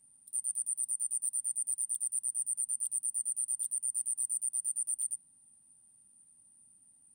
Night Cricket (single)
This night cricket has entered inside my sink.. I don't know how and why! I recorded it as my computer wasn't far. You can hear it's inside the sink and its wings are touching the inside of the sink.
ntg3+ into RME babyfacepro
night, cricket, insects, summer, nature, crickets